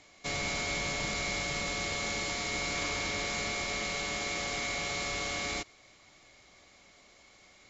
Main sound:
pump